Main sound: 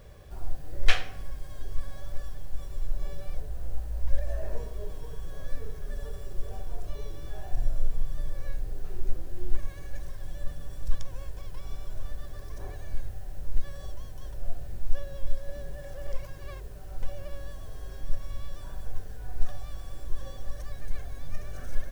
mosquito